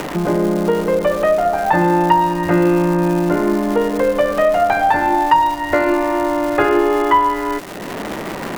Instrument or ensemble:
solo piano